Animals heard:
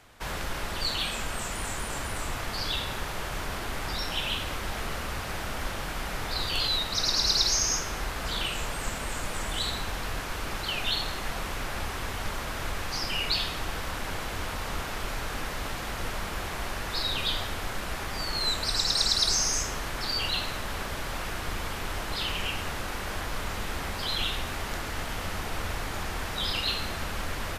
Black-throated Blue Warbler, Blackburnian Warbler, Red-eyed Vireo